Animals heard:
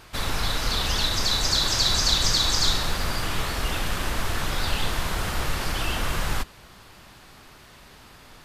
Ovenbird, Red-eyed Vireo